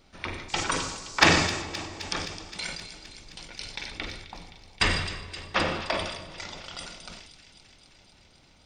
Clattering Keys 04 processed 01
clattering, metal, rattle, rattling, shake, shaked, shaking